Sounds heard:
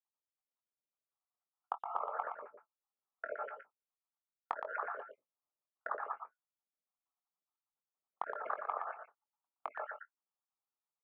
camera, mechanisms